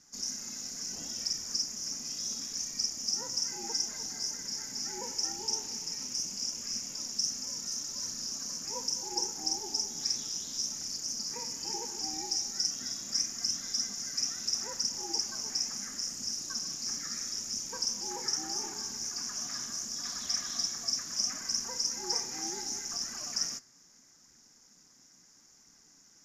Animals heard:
Black-tailed Trogon, Buff-breasted Wren, Dusky-capped Greenlet, Plumbeous Pigeon, Pygmy Antwren, Russet-backed Oropendola, Thrush-like Wren, White-lored Tyrannulet, Wing-barred Piprites, Yellow-margined Flycatcher, unidentified bird